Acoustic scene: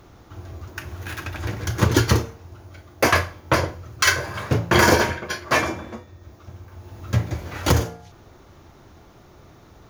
kitchen